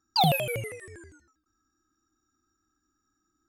Game Bleeps 2
Something synthesised in NI Massive which could be used as an effect in an old-school game or something similar.
game, arpeggio, massive, arps, synthesis, oldschool, bleep